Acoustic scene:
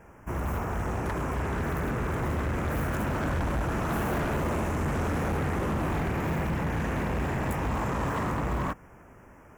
street